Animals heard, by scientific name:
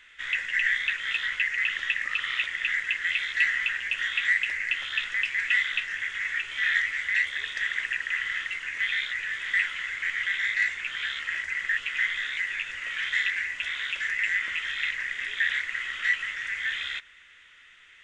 Boana bischoffi, Leptodactylus latrans, Scinax perereca, Sphaenorhynchus surdus